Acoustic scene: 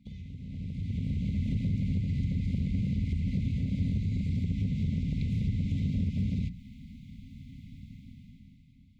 park